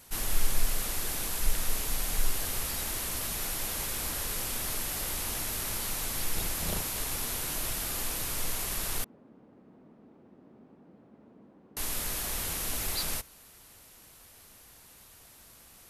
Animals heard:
Hawaii Amakihi